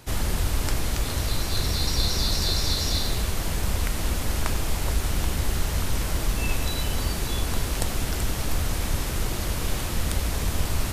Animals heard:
Hermit Thrush, Ovenbird